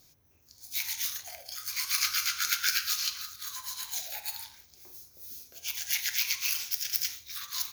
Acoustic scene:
restroom